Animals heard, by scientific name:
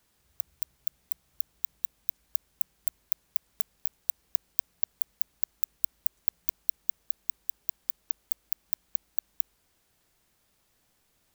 Cyrtaspis scutata